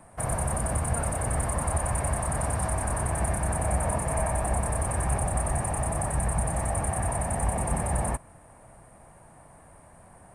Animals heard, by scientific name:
Tettigonia viridissima